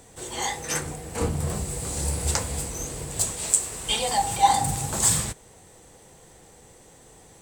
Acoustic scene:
elevator